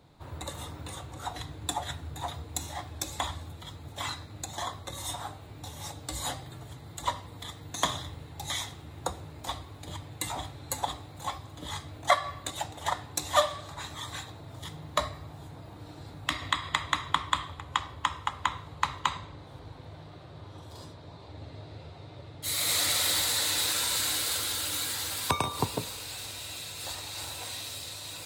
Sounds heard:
cutlery dishes